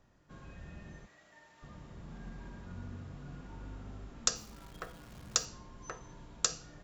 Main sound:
valve